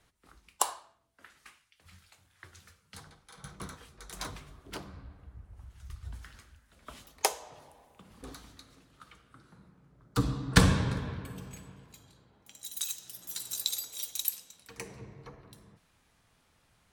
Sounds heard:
door open close, footsteps, keychain, light switch